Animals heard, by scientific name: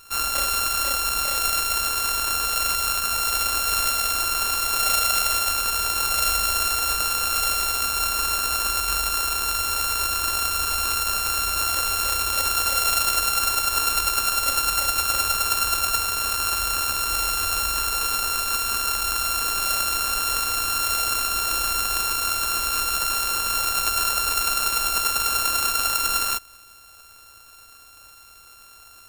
Boana albopunctata, Boana lundii